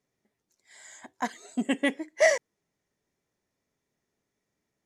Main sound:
laughter